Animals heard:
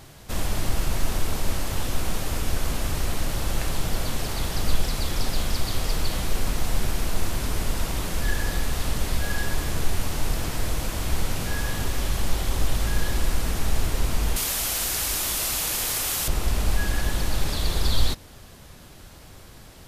Blue Jay, Ovenbird